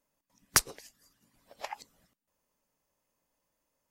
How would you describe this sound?
Soda Open
Opening a soda/beer glass bottle with an opener
Open, Bottle, Capsule, Soda